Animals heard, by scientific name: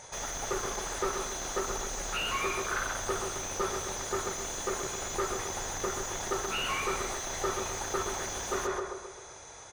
Boana albomarginata, Boana faber, Phyllomedusa distincta